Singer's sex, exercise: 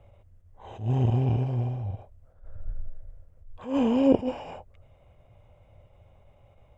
male, long tones